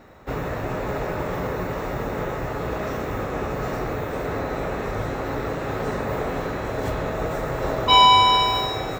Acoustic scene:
elevator